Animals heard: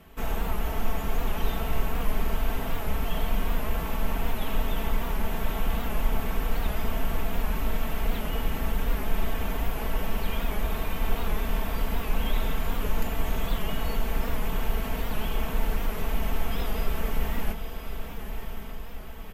Black-throated Green Warbler, Blackburnian Warbler, Blue-headed Vireo, Brown Creeper, Hermit Thrush